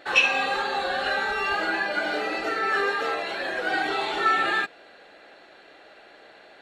This sound belongs to a sample pack that contains all the sounds I used to make my Vietnam mix. (I'll post more info and a link on the forum.) These sounds were recorded during a trip through Vietnam from south to north in August 2006. All these sounds were recorded with a Sony MX20 voice recorder, so the initial quality was quite low. All sounds were processed afterwards. This is recorded in a Caodai temple outside of Ho Chi Minh City (Saigon).
religion, sound-painting, vietnam, asia, temple